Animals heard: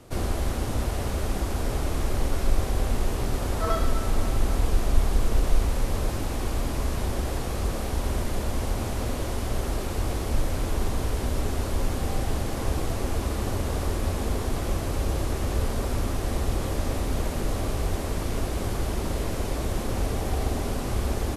Canada Goose